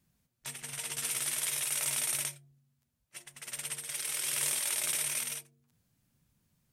Sound of a Pandeiro, a Brasilian Percussion Instrument